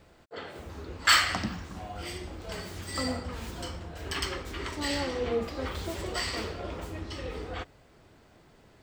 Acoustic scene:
restaurant